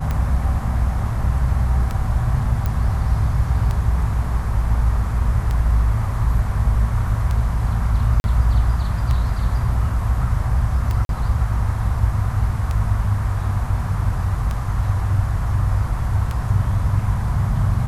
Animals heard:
Ovenbird